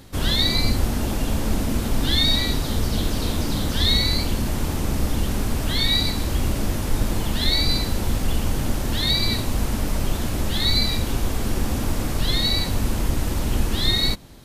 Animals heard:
Hermit Thrush, Ovenbird, Red-eyed Vireo